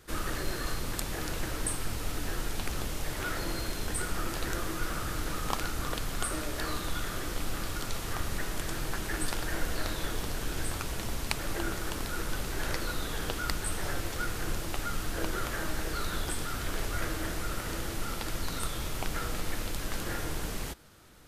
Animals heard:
American Crow, Red-winged Blackbird